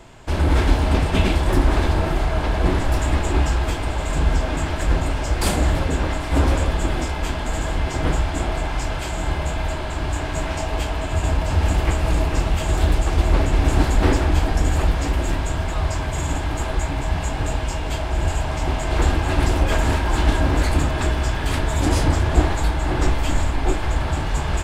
Distant Russian trap music heard from a train cabin. Khabarovsk - Yerofey Pavlovich
In corridor. Train steward is listening to trap music in her personal cabin. Sub-divided hi-hats. Moving through the wagon, some radio interference. Recorded with Tascam DR-40.